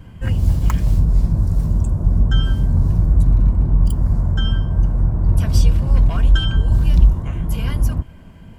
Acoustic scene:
car